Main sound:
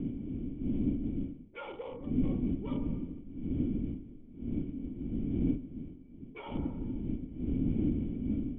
dog bark